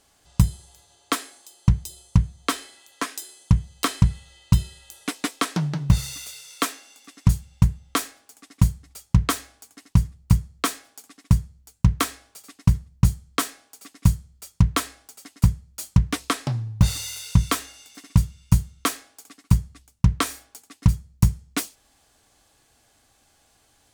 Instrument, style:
drum kit, rock